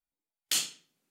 Variation of the first pickaxe sound, less metallic, fuller and shorter at the end.